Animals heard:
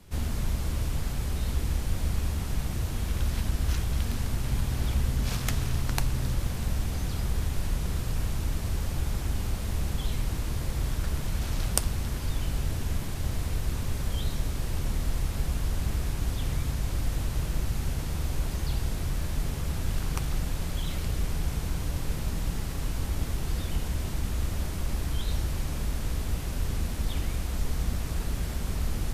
Blue-headed Vireo